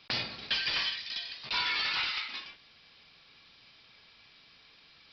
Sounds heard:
glass